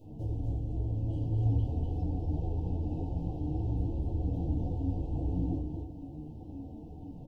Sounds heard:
accelerating and revving and vroom, engine